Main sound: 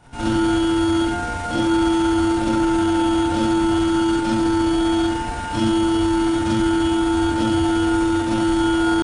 slide rail